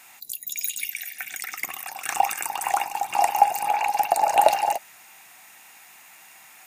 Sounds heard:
fill (with liquid), trickle and dribble, liquid, pour